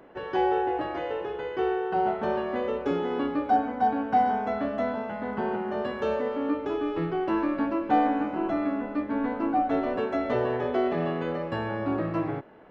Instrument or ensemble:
solo piano